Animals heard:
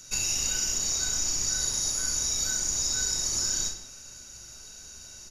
Amazonian Trogon, Spot-winged Antshrike, Striped Woodcreeper